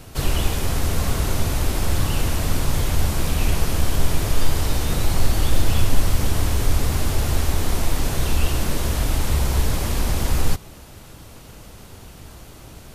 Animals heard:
Eastern Wood pewee, Red-eyed Vireo